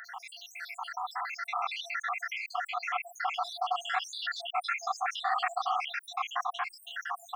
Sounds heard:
race car and auto racing, car, motor vehicle (road), vehicle